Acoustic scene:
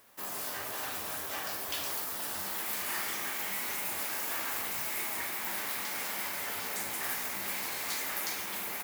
restroom